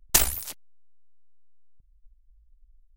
Viral Hi Hatter 04
hat, hi